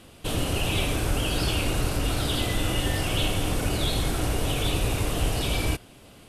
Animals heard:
Red-eyed Vireo, Wood Thrush